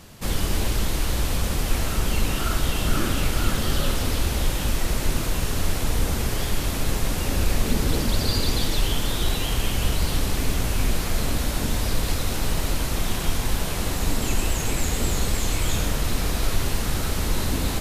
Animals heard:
American Crow, Black-and-white Warbler, Chestnut-sided Warbler, Eastern Wood pewee, Scarlet Tanager